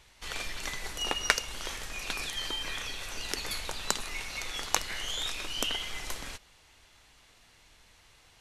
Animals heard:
Iiwi